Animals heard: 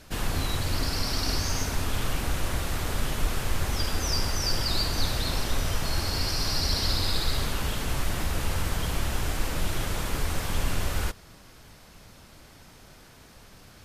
Black-throated Blue Warbler, Louisiana Waterthrush, Pine Warbler, Red-eyed Vireo